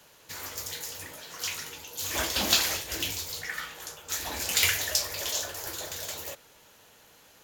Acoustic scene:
restroom